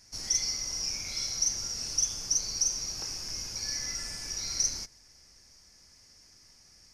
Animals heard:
Hauxwell's Thrush, White-throated Toucan